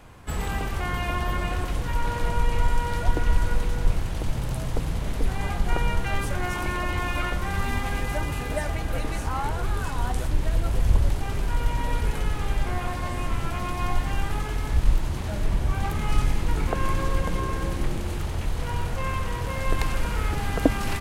Trompetista Centro Historico
One trumpet player in a streets of Mexico city
Ambiental, Music, Musician, Street-music, Trumpet